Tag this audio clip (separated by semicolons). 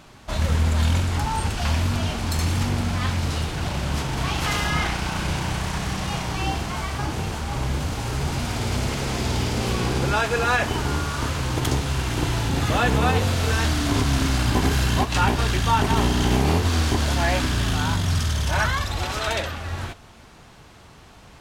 activity; Bangkok; busy; field-recording; market; motorcycles; Thailand